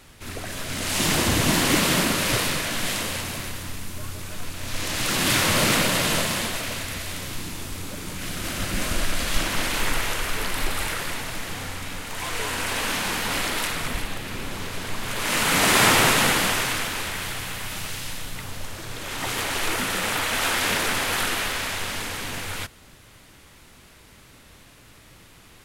santorini waves 1
Recorded in Santorini, 10 m from the shore. You can hear some voices and some boat.
shore, santorini, boat